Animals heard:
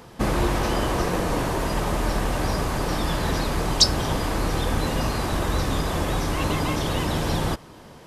Rufous-capped Warbler